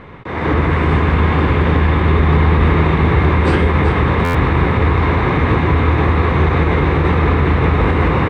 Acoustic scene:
subway